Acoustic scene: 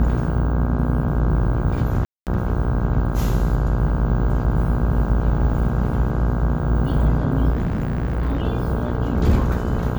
bus